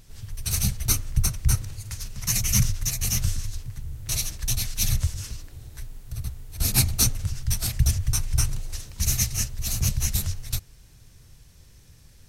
Pencil writing on paper. Recorded in my office with a Sony PCM Recorder.